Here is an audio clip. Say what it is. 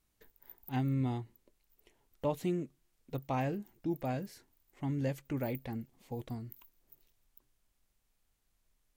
Payal Anklet Jewelery
Some jewellery sounds
Anklet, Jewellery, Payal